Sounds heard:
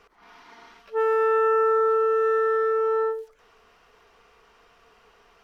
wind instrument and woodwind instrument, musical instrument, music